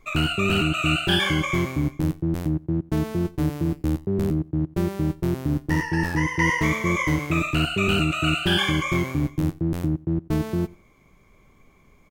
Eerie Strolling
A loop for an eerie yet medium-fast paced setting.